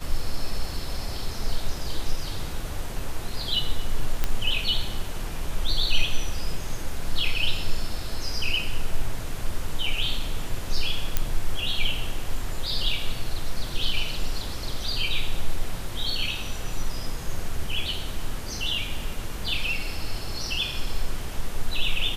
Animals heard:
Black-throated Green Warbler, Ovenbird, Pine Warbler, Red-eyed Vireo